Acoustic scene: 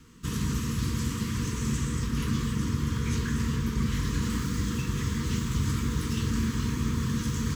restroom